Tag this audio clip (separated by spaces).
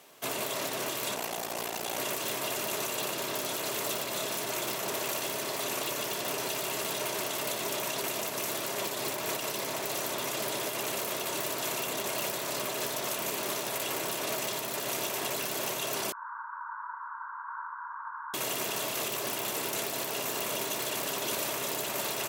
broken heater metal motor rattly